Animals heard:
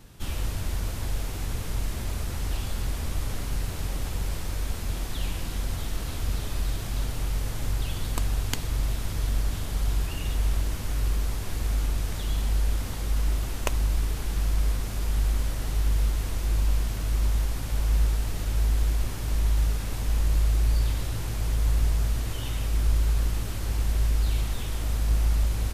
Blue-headed Vireo, Ovenbird